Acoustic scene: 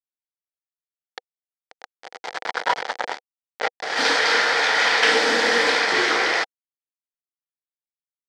restroom